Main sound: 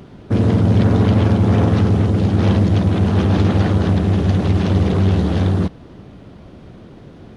airplane